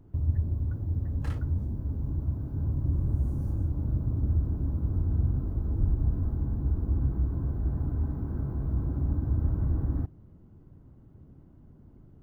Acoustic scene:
car